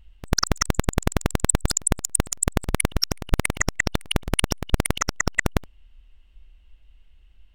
Feedback Phaser
PH-90 Phaser's feedback.
distortion, processing, feedback, phaser, Random